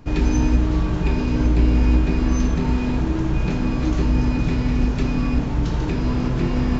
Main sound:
slide rail